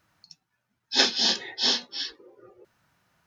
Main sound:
sniff